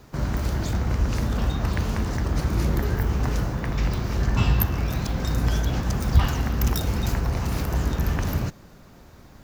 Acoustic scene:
park